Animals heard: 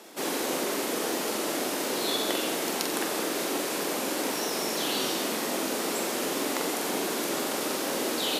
Blue-headed Vireo, Brown Creeper